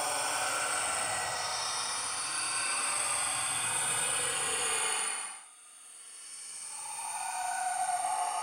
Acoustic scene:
kitchen